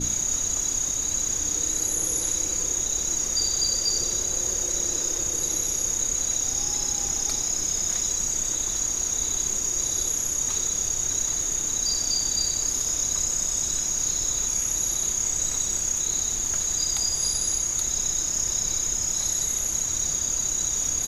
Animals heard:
Common Potoo